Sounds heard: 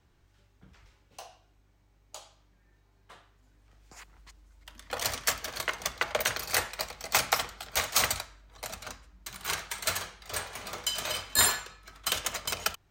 cutlery dishes, light switch